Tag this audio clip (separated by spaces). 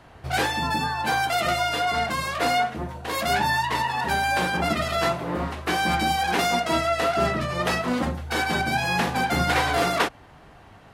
ambience atmosphere brass fragments improvisation noise tapas